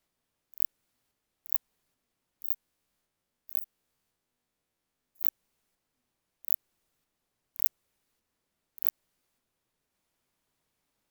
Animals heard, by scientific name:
Phaneroptera nana